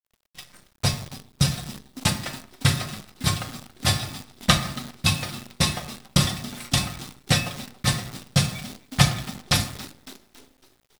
A recording of a wheelchair being regularly bounced on the floor, mean to simulate one coming down stairs (note: fade-up not built in).
stairs, wheelchair